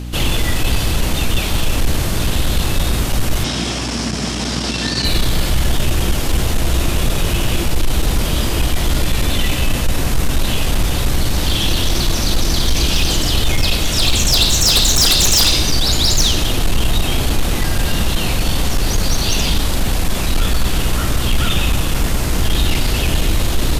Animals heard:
American Crow, Chestnut-sided Warbler, Eastern Wood pewee, Ovenbird, Red-eyed Vireo, Wood Thrush